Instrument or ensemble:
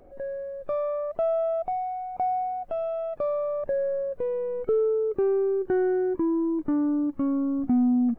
electric guitar